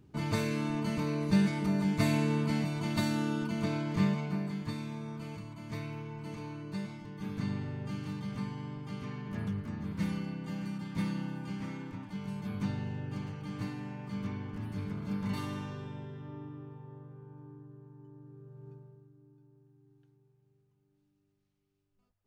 Easy acoustic song. Thrее сhorвs played fight. 4/4, Temp 90.
clean, open-chords, acoustic